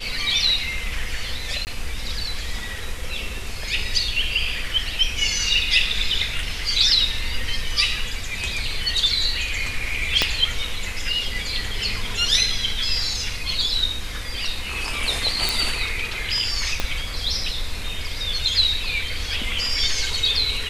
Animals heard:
Apapane, Hawaii Akepa, Hawaii Amakihi, Hawaii Creeper, Iiwi, Warbling White-eye